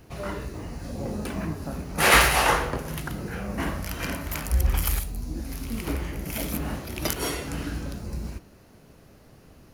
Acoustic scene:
restaurant